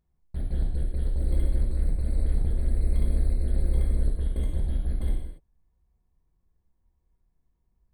alien broadcast noise